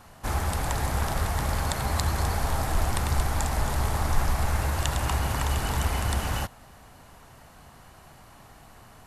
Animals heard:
Northern Flicker, Red-winged Blackbird